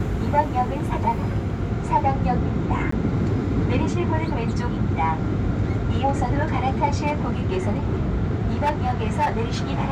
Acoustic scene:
subway